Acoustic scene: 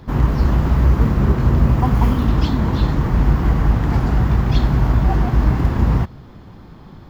park